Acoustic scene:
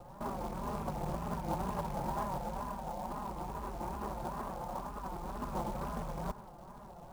street